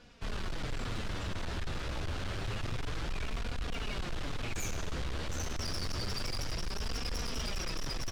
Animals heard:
American Robin, Eastern Chipmunk